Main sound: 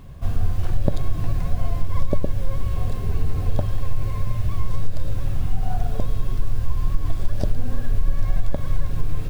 mosquito